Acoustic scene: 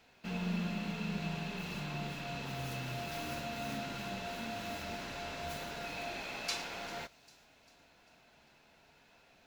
subway